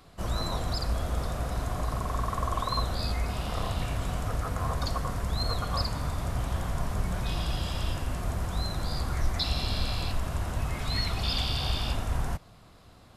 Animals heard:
Eastern Phoebe, Red-winged Blackbird